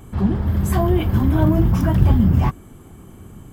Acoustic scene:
bus